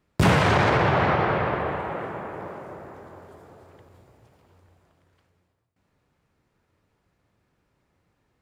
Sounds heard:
explosion